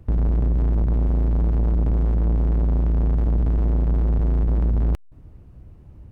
Behringer neutron static
My behringer neutron with no midi input, rather strange